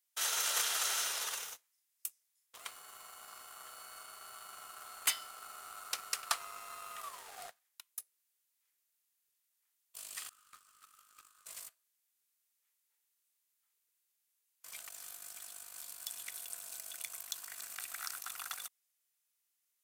Automated Coffee Maker, Machine [RAW]
cafe, cup, household